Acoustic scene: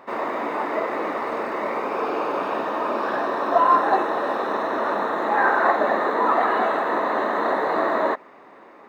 street